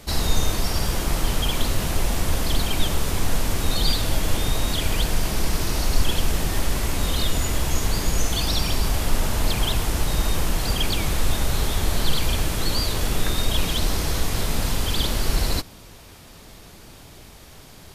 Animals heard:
Black-throated Blue Warbler, Brown Creeper, Eastern Wood pewee, Hermit Thrush, Pine Warbler, Red-eyed Vireo